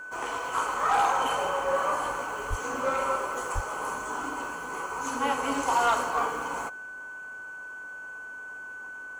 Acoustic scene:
subway station